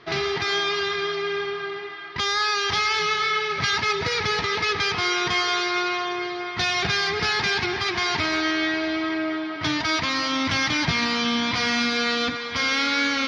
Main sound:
guitar